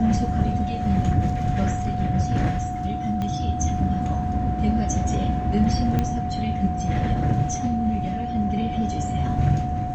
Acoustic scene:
bus